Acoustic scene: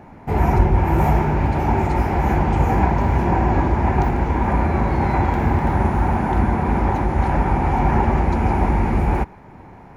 subway